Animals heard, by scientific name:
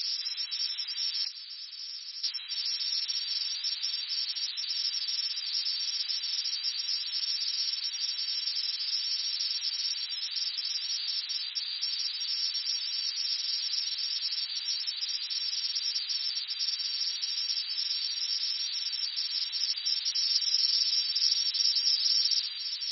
Chorthippus biguttulus